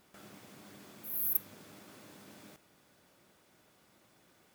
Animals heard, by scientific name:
Poecilimon sanctipauli